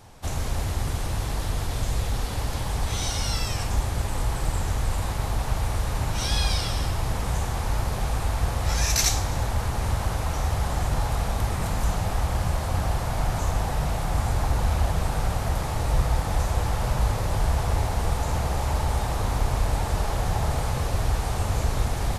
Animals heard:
Gray Catbird